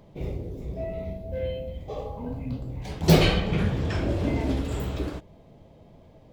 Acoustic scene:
elevator